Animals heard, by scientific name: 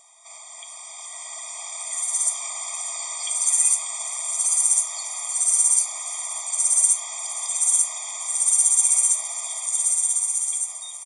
Sphaenorhynchus surdus